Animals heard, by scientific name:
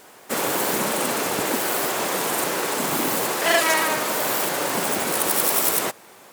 Chorthippus binotatus